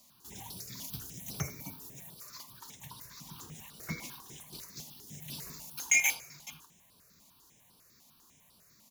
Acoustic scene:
kitchen